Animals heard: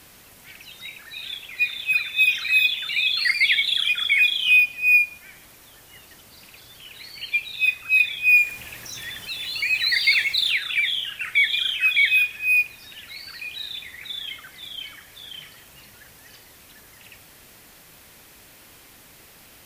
Sulphur-breasted Bushshrike, White-browed Robin-Chat